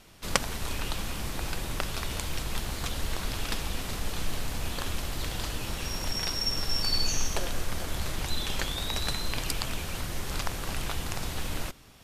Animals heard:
Black-throated Green Warbler, Eastern Wood pewee, Red-eyed Vireo